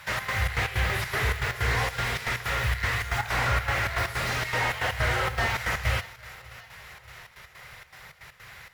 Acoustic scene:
crowded indoor